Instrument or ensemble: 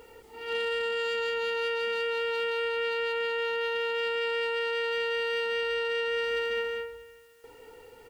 viola